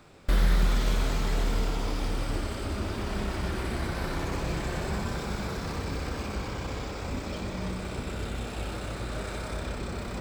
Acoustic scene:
street